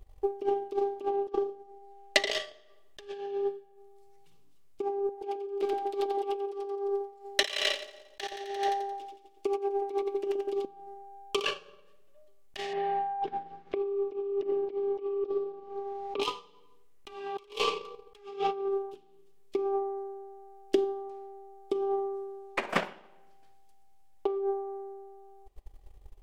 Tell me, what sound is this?
En el taller de Jaime Esquerdo, constructor de hangs.
Suenan las notas y el martilleo sobre la chapa de hierro para afinar el instrumento.
Se puede oír al artesano tocar un poco al final.
Invierno del 2015.
At the workshop of Jaime Esquerdo, hang maker.
Sound of the notes and hammering on the steel plate while tuning the instrument.
You can hear the craftsman play a little at the end.
Winter of 2015.